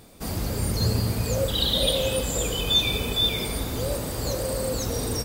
Sound of the mountain, birds and the distant river
Recording the atmosphere in the Galician mountains, near a river and with many birds flying around the area.